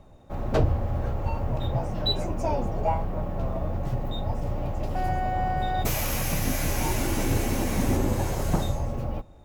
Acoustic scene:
bus